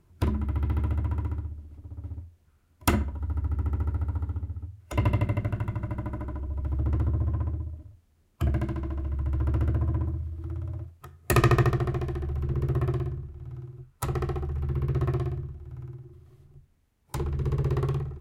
Metal straightedge (trembling - vibrating)
Trembling / vibrating sound of a metal straightedge. Recorded with a Zoom H1.
Ruler, ZoomH1, Straightedge, Metal, Vibrating, Trembling